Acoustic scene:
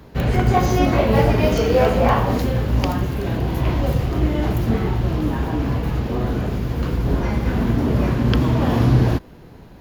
subway station